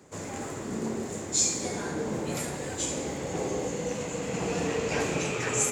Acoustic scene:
subway station